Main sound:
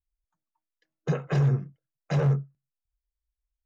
throat clearing